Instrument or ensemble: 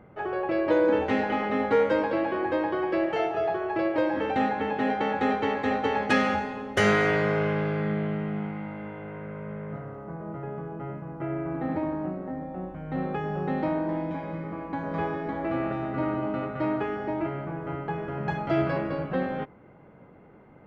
solo piano